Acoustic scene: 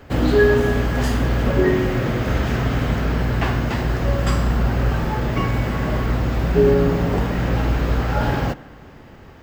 cafe